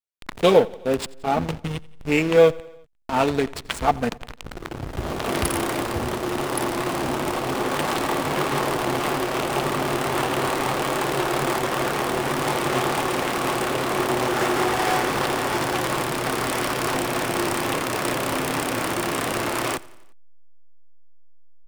4 Bikes downwards MS
Original MS-recording of 4 bikes downhilling a road in the mountains.
bike, downhill, fieldrecording, wheel